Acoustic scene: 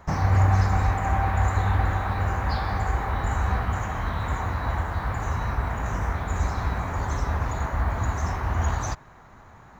park